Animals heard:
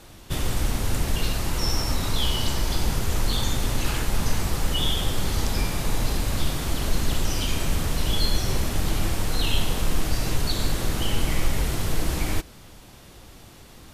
Red-eyed Vireo, Scarlet Tanager